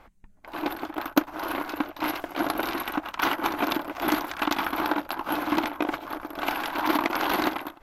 Sifting Through Bolts
Sifting through a box of 2 inch bolts in a tool kit. The bolts were fairly thick and I was searching through just one box of them by hand and letting them fall back onto one another.
aip09, bolts, clink, clinking, hardware, metal, sift, sifting, tool, tool-box